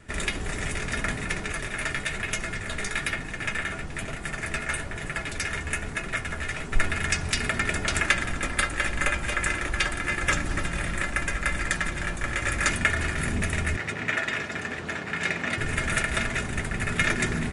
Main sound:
rain